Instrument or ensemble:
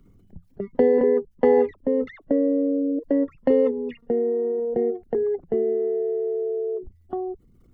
acoustic guitar